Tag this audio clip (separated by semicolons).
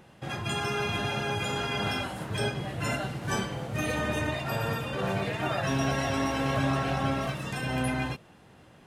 crowd; music; families; outside; organ